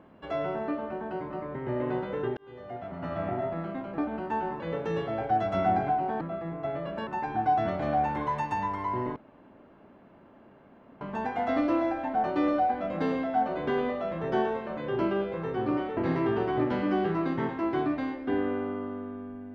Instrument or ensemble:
solo piano